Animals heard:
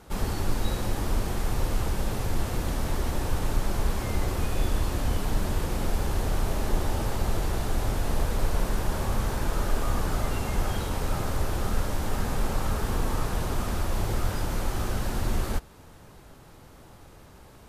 Hermit Thrush